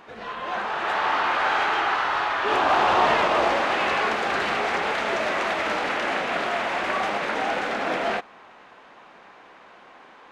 I'm in the Olympic Stadium in Amsterdam, amongst Romanian supporters yelling encouragement to their soccerteam. You can hear the ball getting kicked. There is a near-goal (ooohhhh!) and an unintelligible announcement over the tannoys.